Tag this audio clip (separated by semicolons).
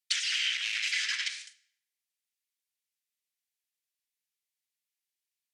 Electricity; Electric-Shock; Sound-Effect